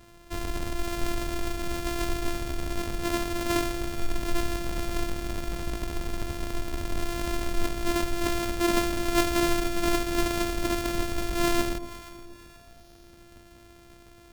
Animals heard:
Black-and-white Warbler, Black-throated Green Warbler, Ovenbird, Red-eyed Vireo, Rose-breasted Grosbeak